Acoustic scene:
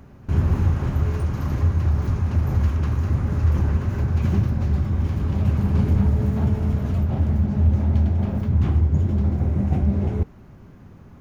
bus